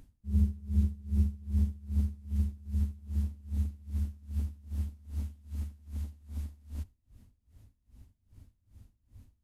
Soft strike on a very big wok. Sounds very warm with slight modulation and gentle attack
gong, kitchen, percussion, wok